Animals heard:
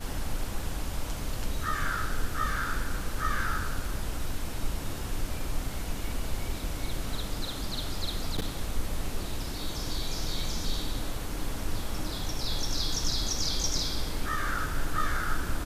American Crow, Ovenbird